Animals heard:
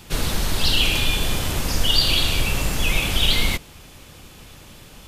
American Robin, Red-eyed Vireo